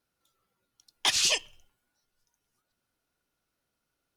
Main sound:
sneeze